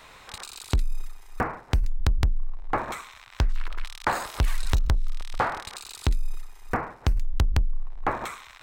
lo-fi idm 2
beat distrutti e riassemblati , degradazioni lo-fi - destroyed and reassembled beats, lo-fi degradations